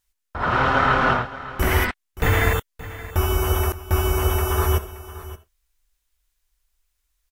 Multiple sounds of robot arms moving up and down.
Recorded with Zoom H5 with XY capsule. Samsung scanner + ryobi drill. Pitch shifted to add character.
servo-motor, servo, robotic, robot-movement, Robot-arm